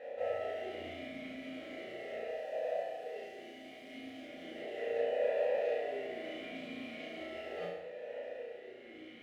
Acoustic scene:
bus